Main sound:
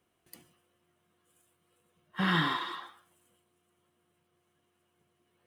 sigh